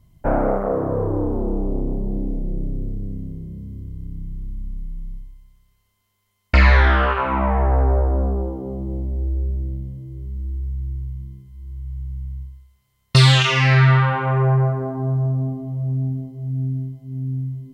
DX5 Arrow X
This is one of sampled instruments made on FM Synthesizer Yamaha DX-5